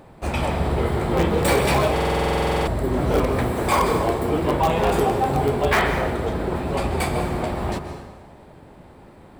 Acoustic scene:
restaurant